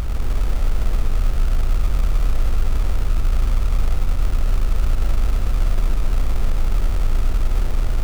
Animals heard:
Black-throated Green Warbler